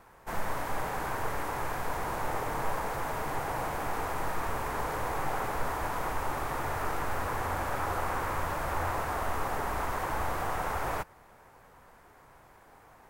Atlanta Barred Owl - Backyard
A Barred Owl recorded in my backyard Atlanta GA 2/10/2009. Recorded with an M-Audio Micro-Track I and an Audio-Technica Stereo Condenser mic.